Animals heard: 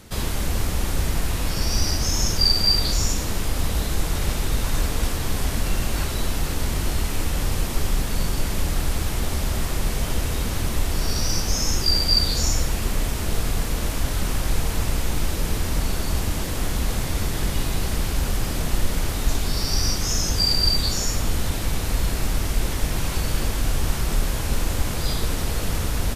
Black-throated Green Warbler, Hermit Thrush